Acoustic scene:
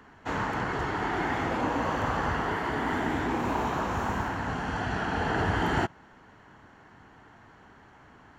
street